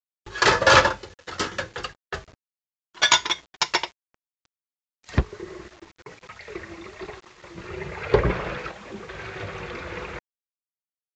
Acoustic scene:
kitchen